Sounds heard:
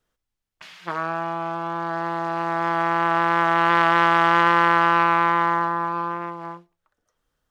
trumpet, brass instrument, musical instrument, music